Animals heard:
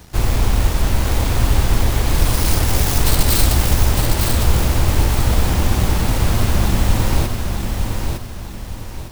Black-throated Green Warbler